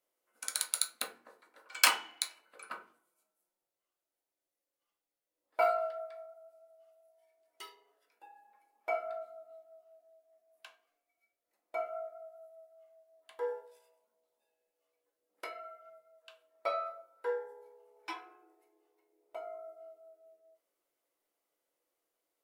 Piano strings 2
These sounds are from new strings not yet at nominal tension, I move the tuning key plucking. Plus some noise coming from the key.